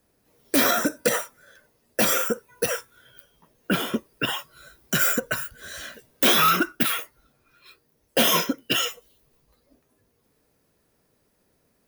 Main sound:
cough